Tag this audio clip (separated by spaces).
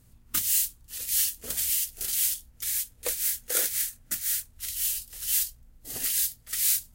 sweeping falling cleaning broom sweep